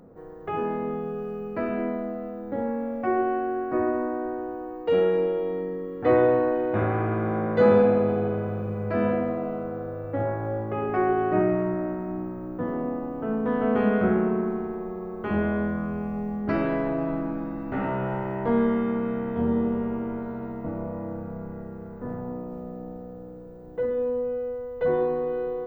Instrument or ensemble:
solo piano